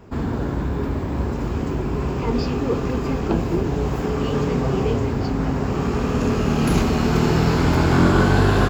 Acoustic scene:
street